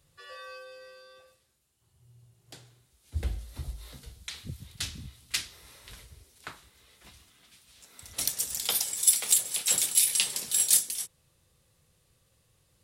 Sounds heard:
bell ringing, footsteps, keychain